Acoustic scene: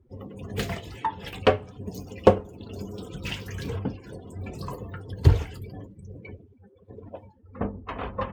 kitchen